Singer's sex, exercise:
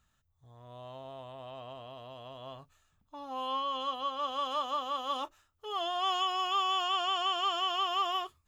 male, long tones